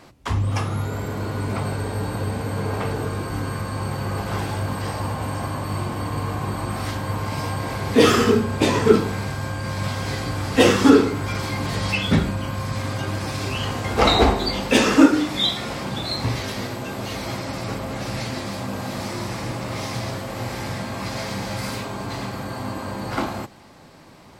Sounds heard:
phone ringing, vacuum cleaner